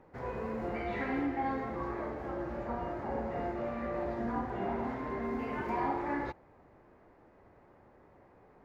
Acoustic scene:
subway station